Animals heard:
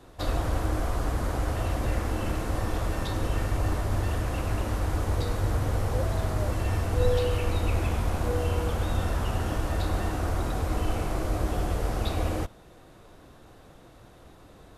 Red-winged Blackbird, unidentified bird